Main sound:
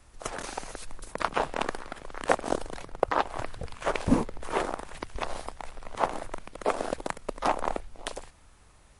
car